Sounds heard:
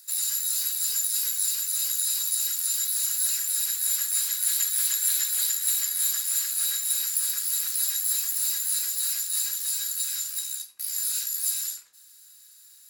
tools